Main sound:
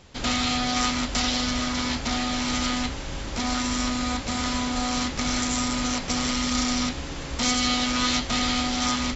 slide rail